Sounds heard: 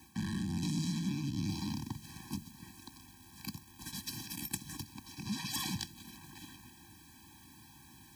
zipper (clothing), domestic sounds and home sounds